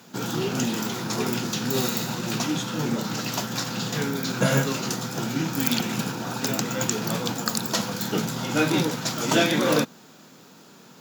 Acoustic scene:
crowded indoor